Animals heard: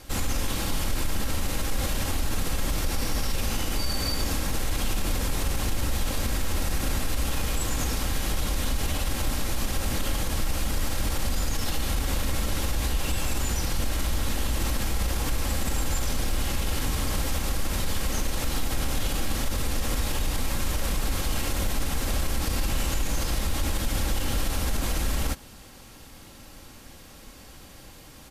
Black-capped Chickadee, Black-throated Green Warbler, Red-eyed Vireo